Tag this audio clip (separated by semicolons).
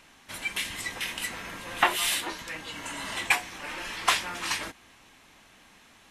buzz; shop; sough; voices